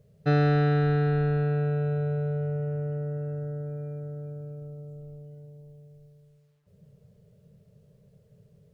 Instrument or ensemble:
harpsichord